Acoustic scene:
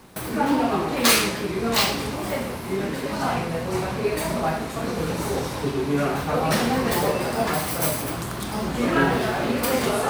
crowded indoor